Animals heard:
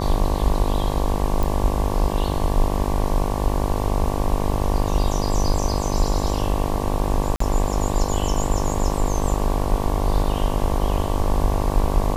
Black-and-white Warbler, Canada Warbler, Nashville Warbler, Red-eyed Vireo